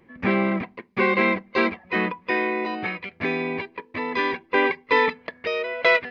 This is a little loop made on Reason 4 by Me :D
128, bpm, dj, drums, electro, electronica, loop, music, qrak, sampled